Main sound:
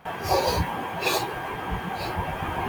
sniff